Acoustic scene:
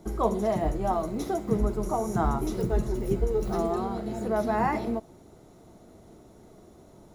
restaurant